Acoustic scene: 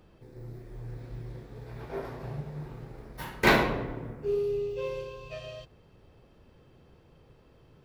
elevator